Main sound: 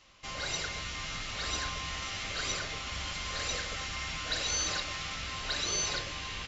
slide rail